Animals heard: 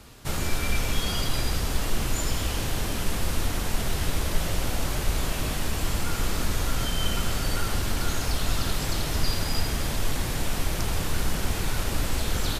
American Crow, Black-throated Green Warbler, Hermit Thrush, Ovenbird